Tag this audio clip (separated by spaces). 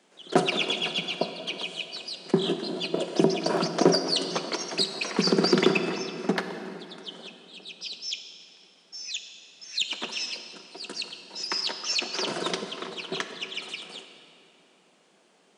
bird cheep chick animal box